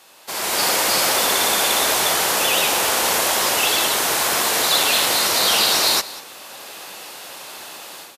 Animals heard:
Ovenbird, Red-eyed Vireo, Song Sparrow